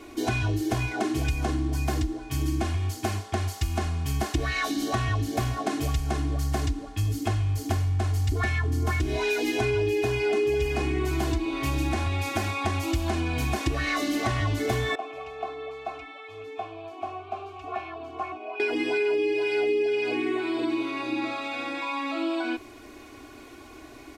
sexy funk + strings & piano
It starts as sexy funk, turns into sad piano, and goes back to a mixture of both. Is this something people crave for? I don't know.
This is a part of a song from a soundtrack (51 songs, 2+ hours of music) I made to The Legend of Zelda - Ocarina of Time. Yes, that game already has a soundtrack, but I made a new one.